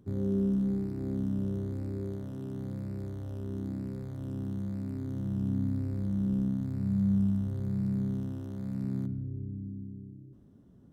Created by layering strings, effects or samples. Attempted to use only C notes when layering. A buzzy pad with strings and bass. Cleaner string pad, with a quiet buzzy sound low in the mix.
Pad, Strings